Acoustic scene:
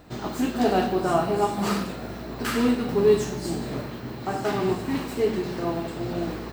cafe